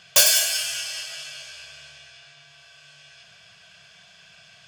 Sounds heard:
hi-hat, cymbal, percussion, musical instrument, music